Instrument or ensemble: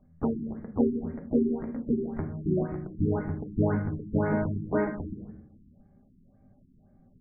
acoustic guitar